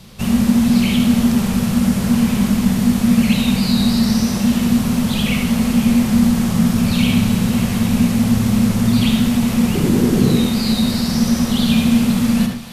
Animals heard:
Black-throated Blue Warbler, Ovenbird, Red-eyed Vireo